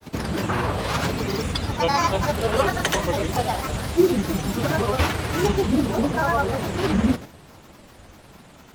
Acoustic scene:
restaurant